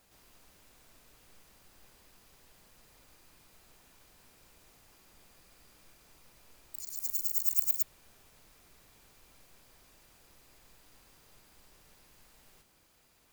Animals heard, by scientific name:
Parnassiana coracis